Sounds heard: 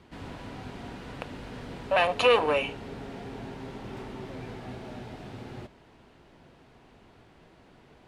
subway and metro and underground, rail transport, vehicle